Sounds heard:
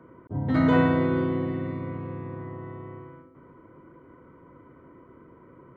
piano, keyboard (musical), musical instrument, music